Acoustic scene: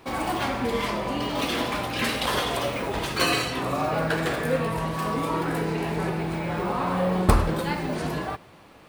crowded indoor